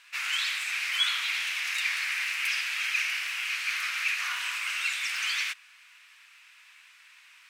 Birds in Rain Sounds (Scotland)
Birds In Rain. bird sounds in light rain in Scotland.
ambience, ambient, bird, birds, birdsong, field-recording, forest, morning, nature, rain, spring